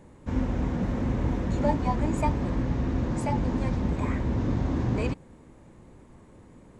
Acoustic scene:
subway